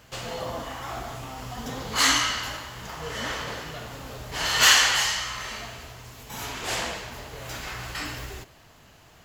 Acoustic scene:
restaurant